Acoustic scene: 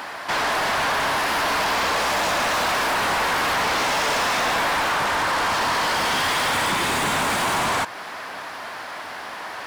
street